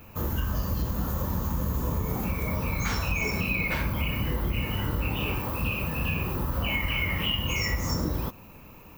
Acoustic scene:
park